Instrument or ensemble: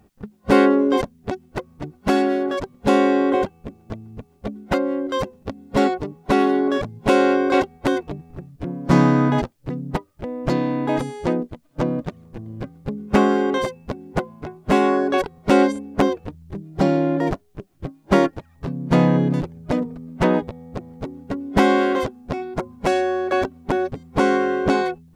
acoustic guitar